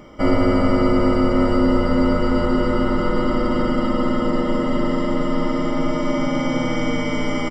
stone on stone impact7 spear
a stone sample (see the stone_on_stone sample pack) processed in SPEAR by prolonging, shifting and duplicating the partials